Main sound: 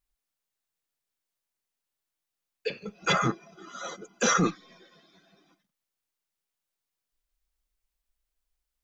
cough